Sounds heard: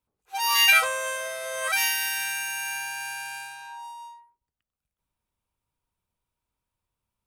harmonica, musical instrument, music